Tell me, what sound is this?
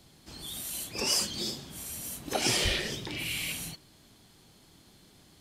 J8 pumping tire
pumping the tires of a bicycle in a garage
bicycle, garage, pumping